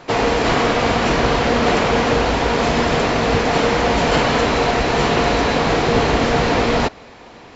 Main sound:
fan